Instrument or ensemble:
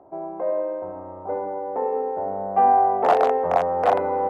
solo piano